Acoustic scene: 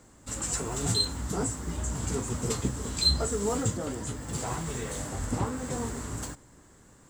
bus